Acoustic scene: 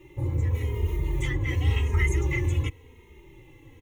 car